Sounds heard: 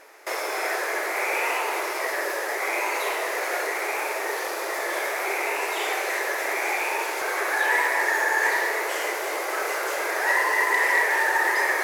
water